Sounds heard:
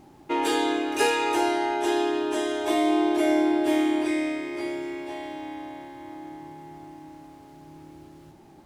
harp, musical instrument, music